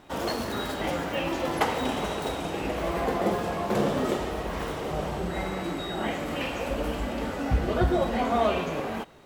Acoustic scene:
subway station